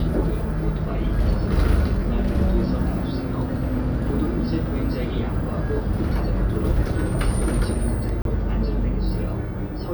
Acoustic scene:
bus